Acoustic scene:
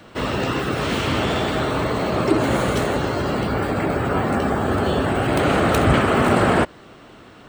residential area